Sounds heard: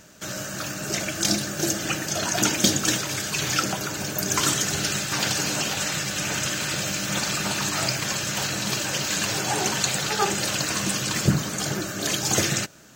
running water